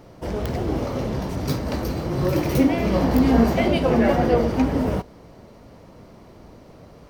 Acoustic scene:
subway station